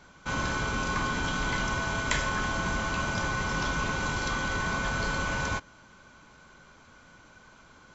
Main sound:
pump